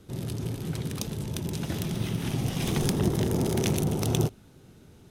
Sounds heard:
fire